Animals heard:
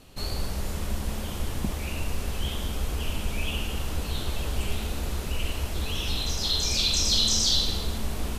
Eastern Wood pewee, Ovenbird, Red-eyed Vireo, Scarlet Tanager